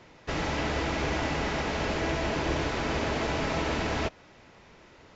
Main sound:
fan